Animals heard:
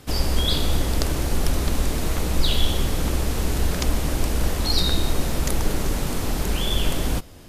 Blue-headed Vireo